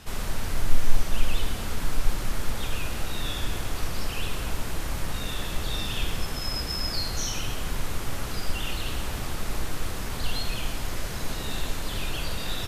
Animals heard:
Black-throated Green Warbler, Blue Jay, Ovenbird, Red-eyed Vireo